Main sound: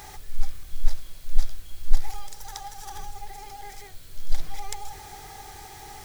mosquito